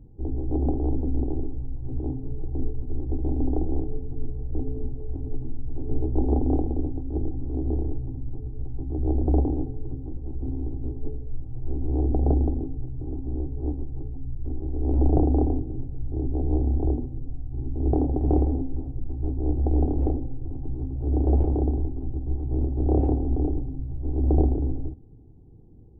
(GF) Grounding wire resonating in the wind, dramatic
Geofon was loosely attached to the grounding wire of a powerline post. The hum and noise comes from the intense wind that plays it in an oscillating manner.
Recorded on a MixPre6.
contact, geofon, noise, rumble, wind